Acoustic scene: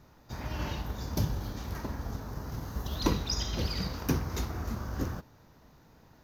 park